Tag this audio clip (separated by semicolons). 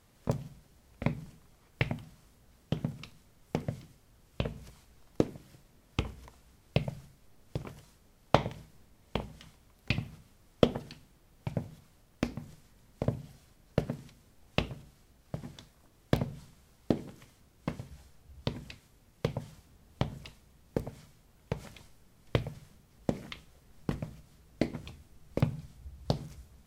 steps; footstep; footsteps